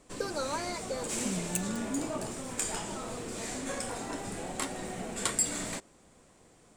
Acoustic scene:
restaurant